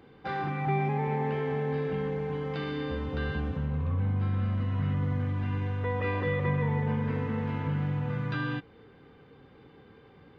Peaceful Ambiance Music
A short peaceful background ambiance music.
peace, guitar, ambient, bass, calming, music, happy, tranquil, song, calm, background, ambiance, peaceful